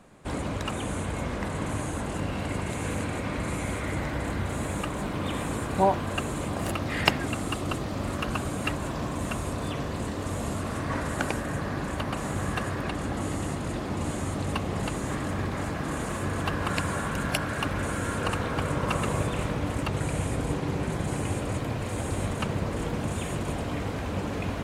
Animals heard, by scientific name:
Atrapsalta corticina